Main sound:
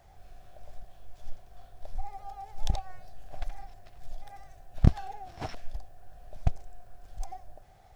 mosquito